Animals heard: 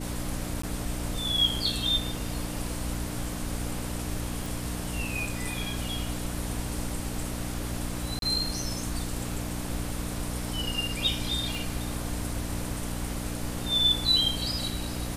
Hermit Thrush, Orange-crowned Warbler